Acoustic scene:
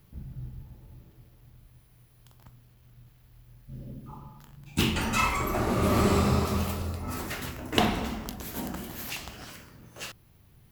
elevator